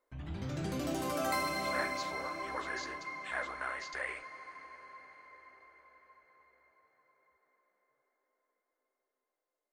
A robotic announcement informing the shop owner that a customer has left the shop.
bell, door, doorbell, exit, futuristic, robot